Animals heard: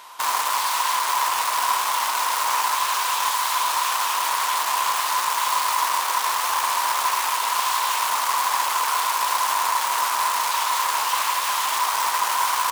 Blue-headed Vireo, Swainson's Thrush, Unknown